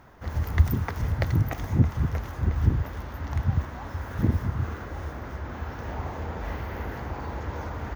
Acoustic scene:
park